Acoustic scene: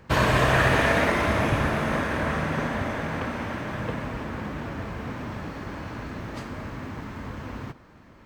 street